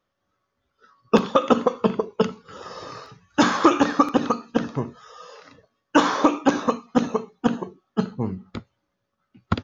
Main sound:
cough